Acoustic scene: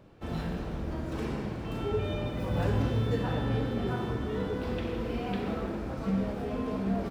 cafe